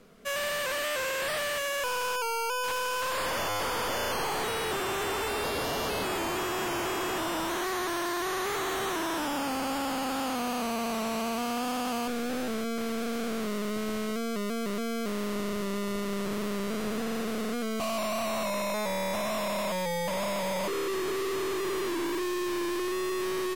glitchy modem-type noises #4, changing periodically a bit like sample and hold, random walk through a parameter space, quite noisy. (similar to #6, except with slower S&H rate). these sounds were the results of an experimental program i wrote to see what could be (really) efficiently synthesized using only a few instructions on an 8 bit device. the parameters were randomly modulated. i later used them for a piece called "no noise is good noise". the source code was posted to the music-dsp mailing list but i can't find it right now.